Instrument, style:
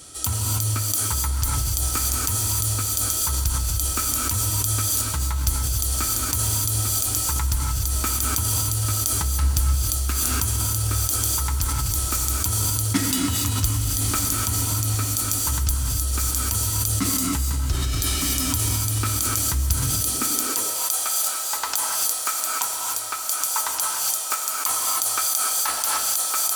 drum kit, latin